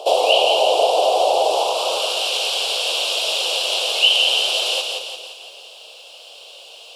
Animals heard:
Great Crested Flycatcher